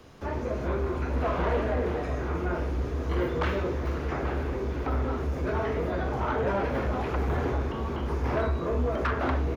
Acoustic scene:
restaurant